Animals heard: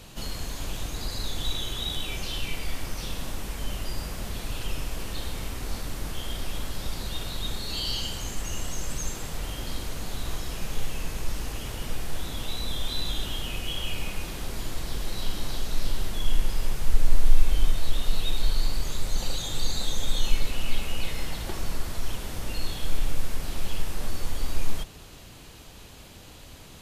Black-and-white Warbler, Black-throated Blue Warbler, Ovenbird, Red-eyed Vireo, Veery, Wood Thrush